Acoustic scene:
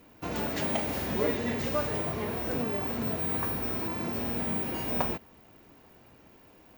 cafe